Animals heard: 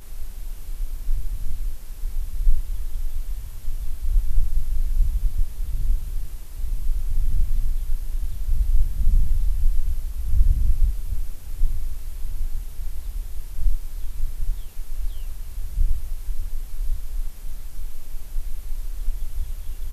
Gray-crowned Rosy-Finch, Rock Wren